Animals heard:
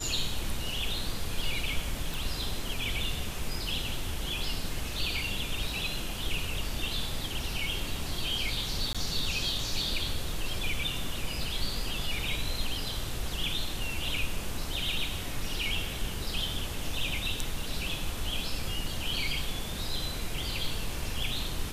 Eastern Wood pewee, Ovenbird, Red-eyed Vireo, Winter Wren